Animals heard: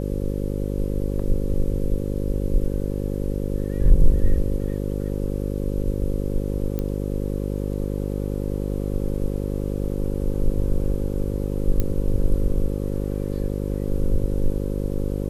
Erckel's Francolin, Hawaii Amakihi